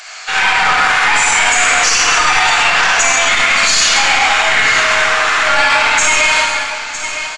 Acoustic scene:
subway